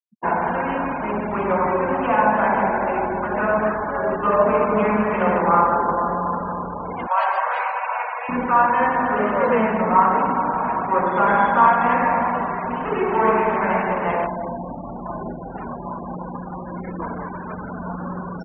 Los Angeles Union Station
Walking through L.A's Union Station, a hub for trains and busses.